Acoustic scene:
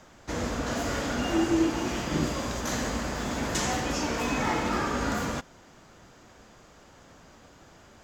subway station